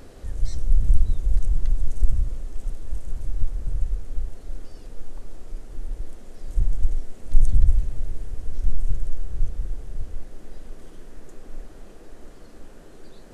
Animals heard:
Hawaii Amakihi